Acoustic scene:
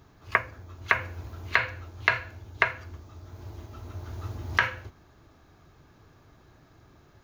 kitchen